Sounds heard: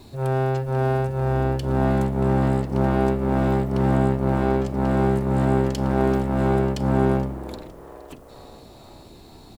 organ, keyboard (musical), musical instrument, music